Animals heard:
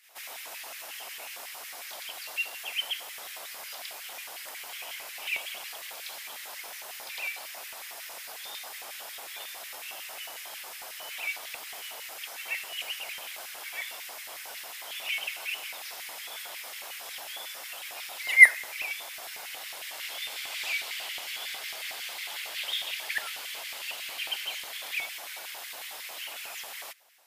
African Black-headed Oriole, Common Bulbul